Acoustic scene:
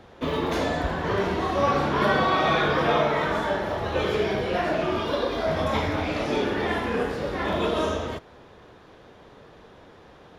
crowded indoor